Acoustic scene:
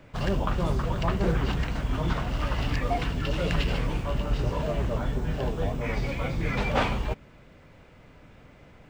crowded indoor